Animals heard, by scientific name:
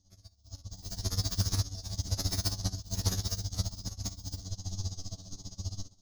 Ctenodecticus major